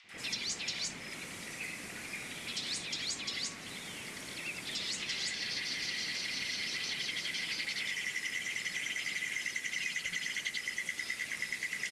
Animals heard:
Brown Babbler, Variable Sunbird